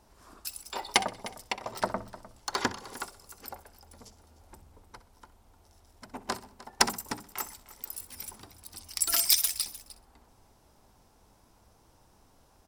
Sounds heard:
keys jangling, domestic sounds and home sounds